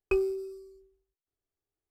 SanzAnais 67 G3 bzzfun
a sanza (or kalimba) multisampled with tiny metallic pieces that produce buzzs